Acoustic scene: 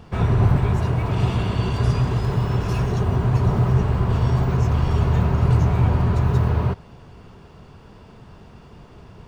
car